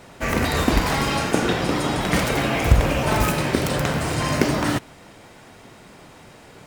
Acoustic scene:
subway station